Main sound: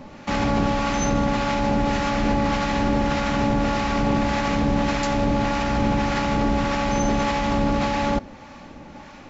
fan